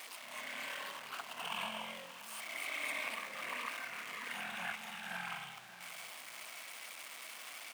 02 - reversed, pitch -24 (grain delay)
1st step of sound design in Ableton. Reversed the original and pitched it down with Ableton's grain delay.
low, sound-design, sounddesign, strange, weird